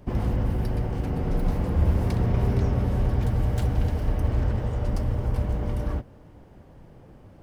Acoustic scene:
car